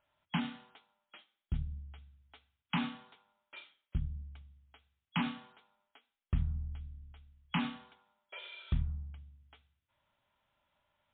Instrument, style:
drum kit, rock